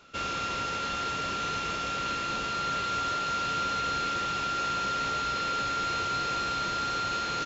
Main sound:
pump